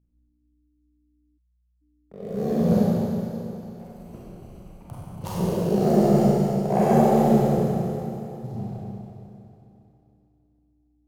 1-1 dog mumbles
Panska, Czech